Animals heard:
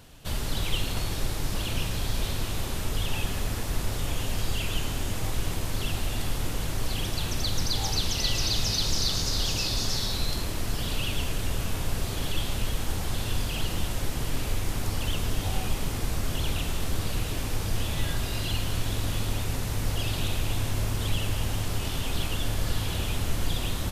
Common Raven, Eastern Wood pewee, Ovenbird, Red-eyed Vireo, Wood Thrush